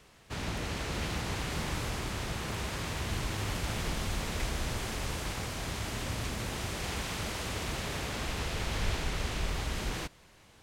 strong wind and that helicopter
The "strong wind" recording turned out to be one of a helicopter flying over. Sennheiser MKH60 microphones, Wendt X2 preamp into PCM-D50.